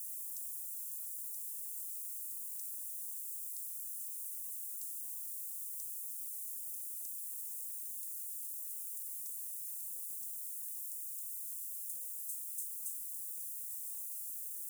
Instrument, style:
drum kit, latin